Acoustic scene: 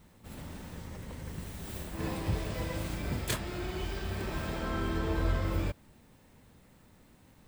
car